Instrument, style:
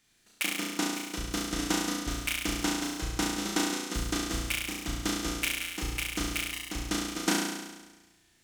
drum kit, latin